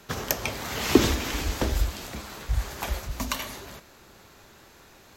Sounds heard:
footsteps